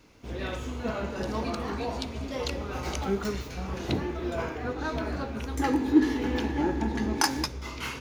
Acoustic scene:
restaurant